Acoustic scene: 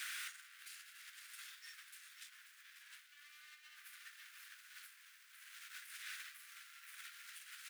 crowded indoor